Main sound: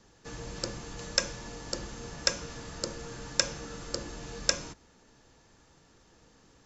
valve